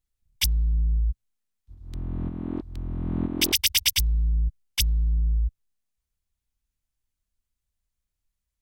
8bit110bpm-32
The 8 Bit Gamer collection is a fun chip tune like collection of comptuer generated sound organized into loops